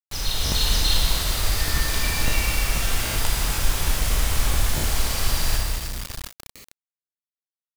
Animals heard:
Black-throated Green Warbler, Dark-eyed Junco, Hermit Thrush, Ovenbird